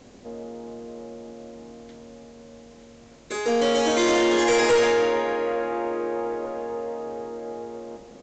Tuning Swarmandal Indian Harp
Tuning the Swarmandal (Indian Harp) One out of tune strum then (a rather painful) tuning of the Swarmandal's 15 strings. After tuning some much nicer in-tune strums and tinkles.
Tuning is to C sharp with the fourth note (F sharp) removed from the scale. Top note is F going down to a G sharp.